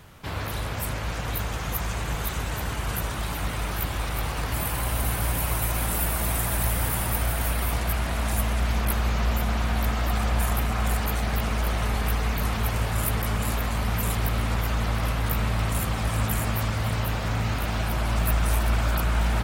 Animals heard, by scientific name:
Gomphocerippus rufus